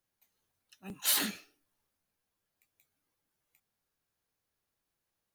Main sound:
sneeze